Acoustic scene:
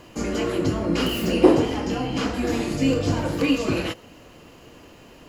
cafe